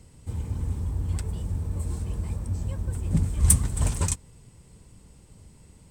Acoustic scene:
car